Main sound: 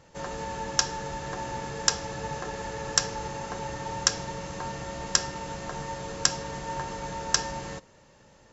valve